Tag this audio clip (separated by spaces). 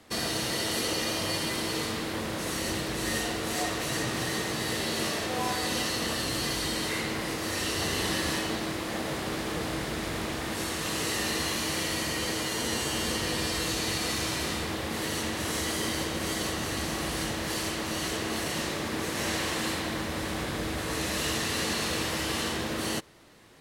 ambiance ambience ambient atmosphere background city factory field-recording interior metal soundscape